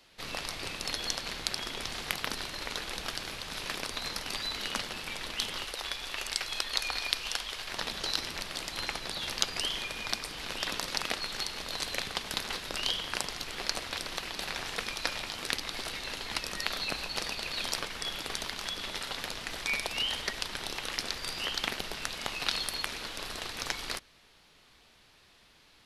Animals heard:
Apapane, Iiwi, Warbling White-eye